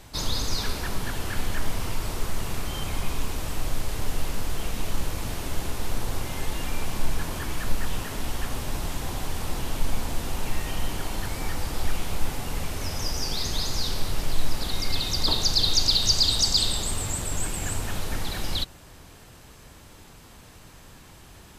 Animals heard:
American Robin, Black-and-white Warbler, Chestnut-sided Warbler, Ovenbird, Wood Thrush